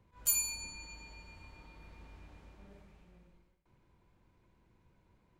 13 Campana timbre Hotel IPIALES
grabacion-de-campo, paisaje-sonoro, pasto-sounds, sonidos-de-pasto, soundscape